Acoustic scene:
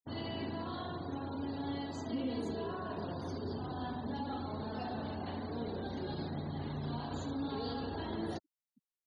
cafe